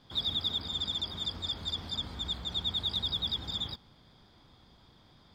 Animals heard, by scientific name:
Teleogryllus emma